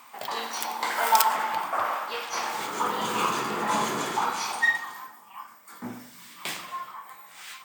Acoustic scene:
elevator